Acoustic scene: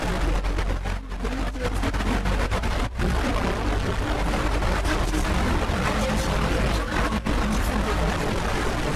bus